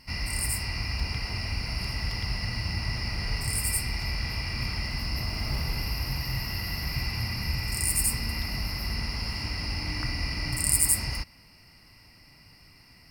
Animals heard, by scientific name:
Amblycorypha oblongifolia